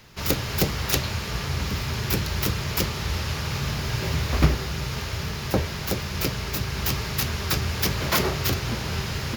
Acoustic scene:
kitchen